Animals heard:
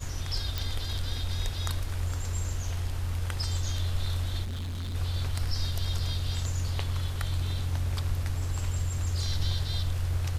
Black-capped Chickadee